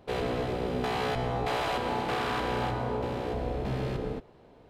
ambient 0001 1-Audio-Bunt 6
breakcore, bunt, NoizDumpster, synthesized, square-wave, tracker, drill, glitch, lesson, synth-percussion, harsh, ambient, lo-fi, digital, loop, VST, DNB, noise, space, electronic, rekombinacje